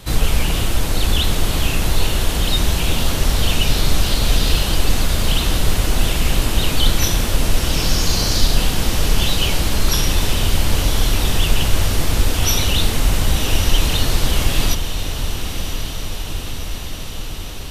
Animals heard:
Chestnut-sided Warbler, Hairy Woodpecker, Ovenbird, Red-eyed Vireo